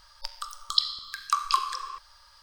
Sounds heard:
raindrop, rain, water